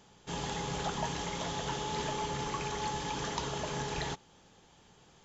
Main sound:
pump